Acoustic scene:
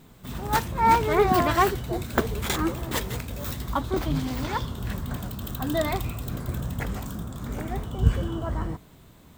park